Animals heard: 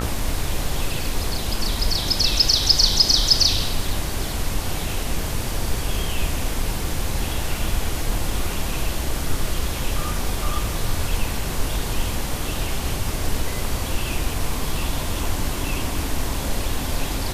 Common Raven, Ovenbird, Red-eyed Vireo